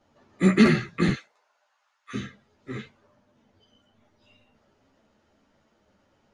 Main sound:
throat clearing